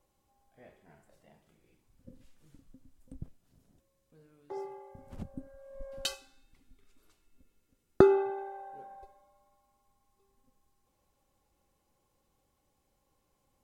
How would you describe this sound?
This is a metal bowl being tapped, scrapped, and hit.